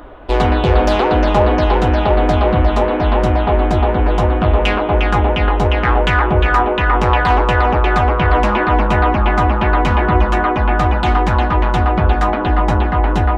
Acid modulation
session, jam, ableton, acid, synth, electronic, rhythmic